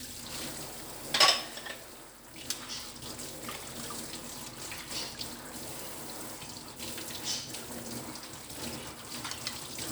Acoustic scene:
kitchen